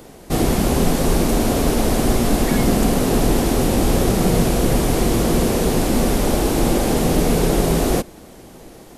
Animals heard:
unidentified bird